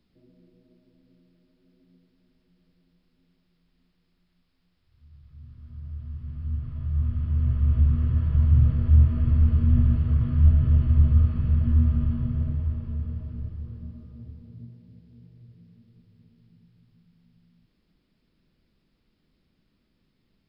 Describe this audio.
Made by processing the sound of a metal bowl filled with water. This one takes a little while to get going, so give it a chance if you are previewing it. Recording chain: Rode NT4 - Edirol R44.